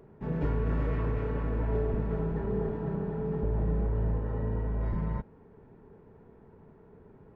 industrial sky
Grey smoke coming from the factory complex is turning into the clouds covering the sky... Where are all the colors?
grey, cinematic, film, sky, scary, long, sci-fi, soundscape, walk, factory, soundtrack, music, free, slow, game, dark, ambient, journey, atmospheric, industrial, creepy, movie, dynamic, rhytmic, ecology